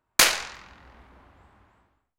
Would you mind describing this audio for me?
This is a free recording of a concrete wall outside of masmo subway station :)